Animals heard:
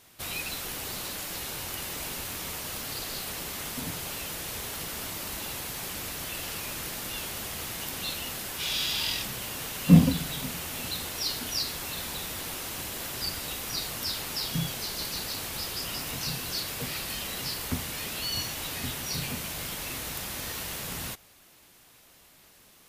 Gray-backed Camaroptera, Ring-necked Dove